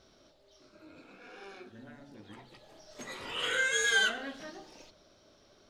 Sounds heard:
livestock and farm animals and working animals, animal